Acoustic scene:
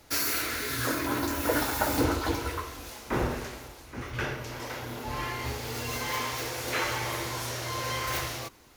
restroom